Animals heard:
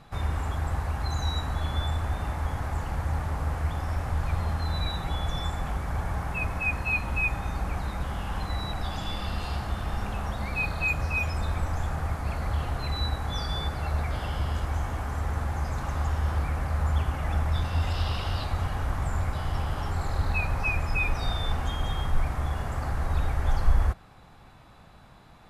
Black-capped Chickadee, Gray Catbird, Red-winged Blackbird, Song Sparrow, Tufted Titmouse, White-breasted Nuthatch